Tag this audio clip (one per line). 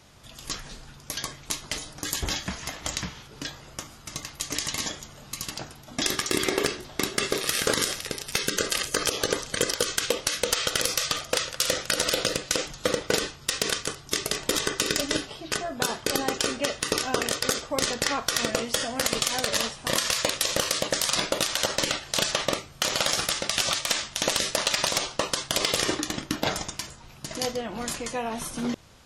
corn
pop
pop-corn
popcorn
popping